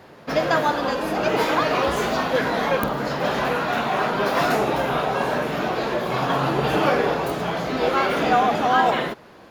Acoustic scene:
restaurant